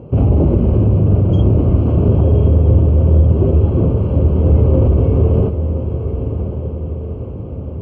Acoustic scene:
bus